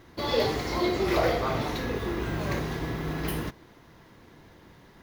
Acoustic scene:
cafe